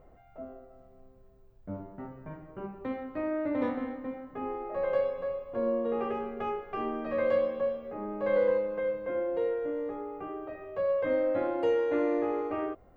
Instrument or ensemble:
solo piano